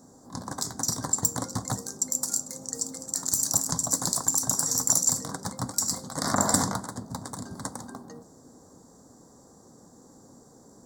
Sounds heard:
keyboard typing, keychain, phone ringing